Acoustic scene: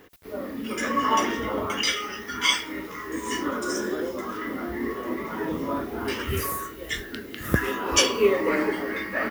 restaurant